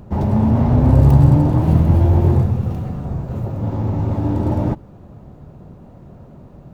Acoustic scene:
bus